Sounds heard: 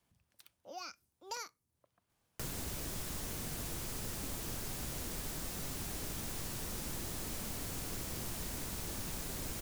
speech, human voice